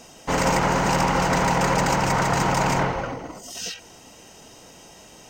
Recorded with ZOOM H1. Turning of the engine of Nissan Note, 1,4.